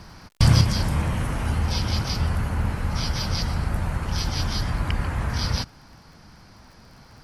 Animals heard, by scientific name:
Pterophylla camellifolia